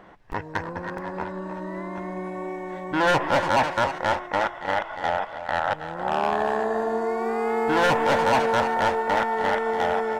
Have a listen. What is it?
moan7 ECHO TRIPLE DEMON CACKLE
moan 7 has a blend of moaning pitches with a demon cackle, blended and edited in audiocity by Rose queen of scream.